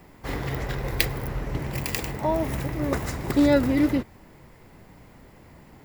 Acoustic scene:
residential area